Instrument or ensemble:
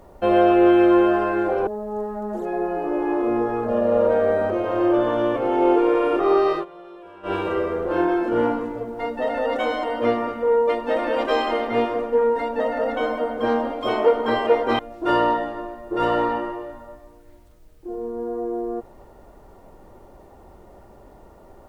wind octet